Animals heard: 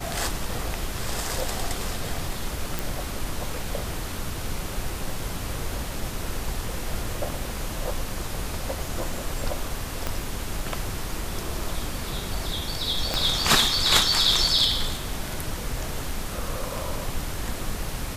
Ovenbird